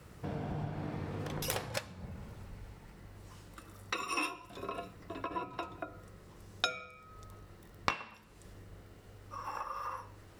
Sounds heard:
microwave oven, domestic sounds and home sounds